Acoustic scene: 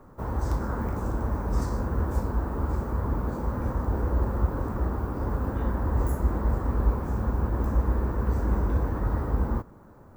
park